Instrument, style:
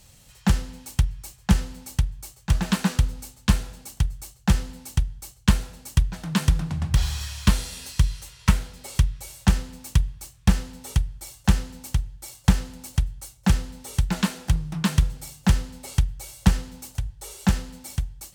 drum kit, dance